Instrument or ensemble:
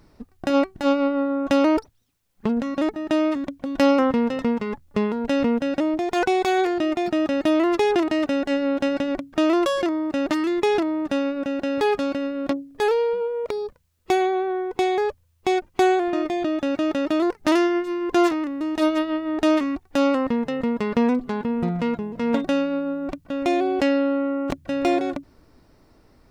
acoustic guitar